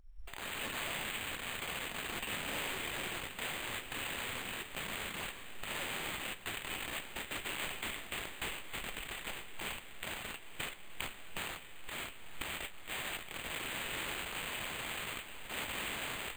Electricity Energy 1
[Warning: LOUD SOUND! Lower the volume if too loud!]
Need some powerful burst of energy that zaps out of control? This electrifying sound effect can shock all senses of audible for any media scenarios!
(Recorded with Zoom H1, Mixed in Cakewalk by Bandlab)
Electric, Zap